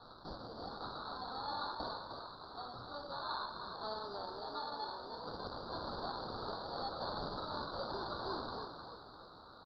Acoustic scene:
restaurant